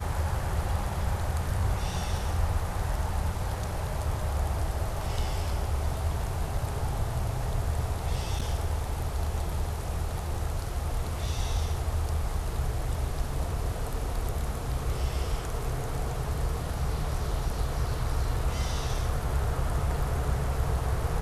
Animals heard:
Gray Catbird